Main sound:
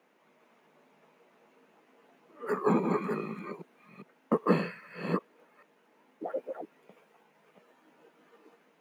throat clearing